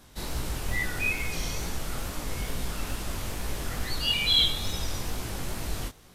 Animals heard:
American Crow, Eastern Wood pewee, Pine Warbler, Wood Thrush